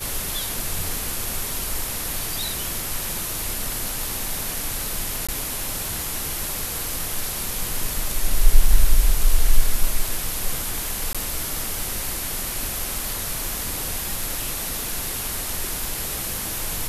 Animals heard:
Hawaii Amakihi